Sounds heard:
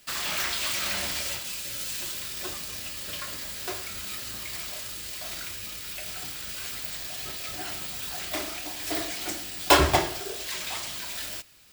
cutlery dishes, running water